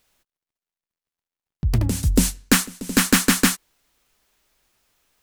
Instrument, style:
drum kit, funk